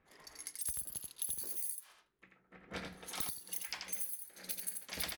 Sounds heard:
keychain